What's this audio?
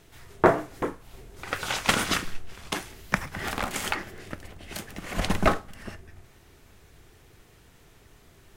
Opening a Scrabble box, dealing with the wooden tiles.